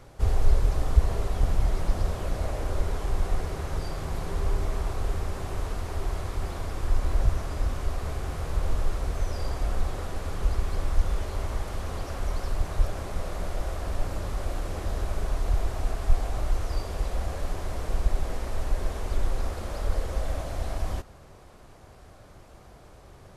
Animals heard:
American Goldfinch, Red-winged Blackbird, unidentified bird